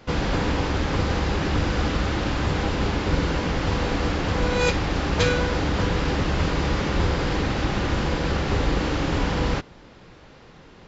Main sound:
slide rail